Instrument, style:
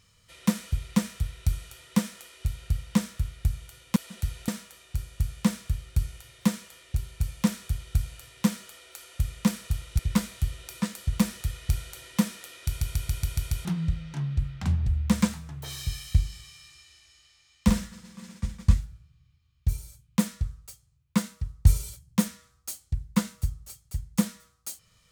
drum kit, rock